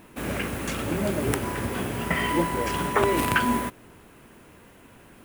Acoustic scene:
restaurant